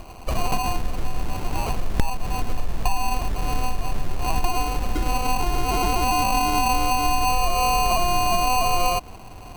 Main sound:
mosquito